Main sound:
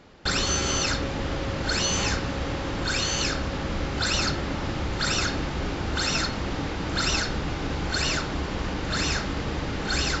slide rail